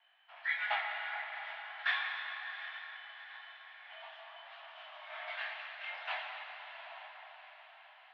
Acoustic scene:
elevator